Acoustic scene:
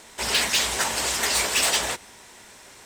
restroom